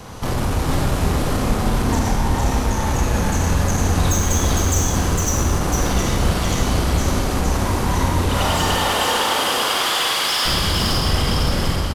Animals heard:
Boat-billed Flycatcher, Rufous-capped Warbler